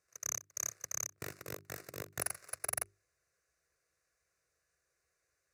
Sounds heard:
insect, wild animals, animal